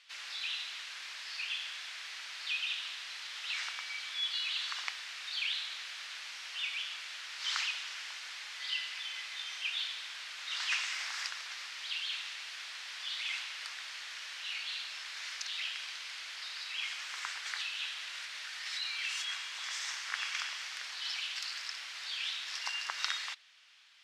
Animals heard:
Hermit Thrush, Red-eyed Vireo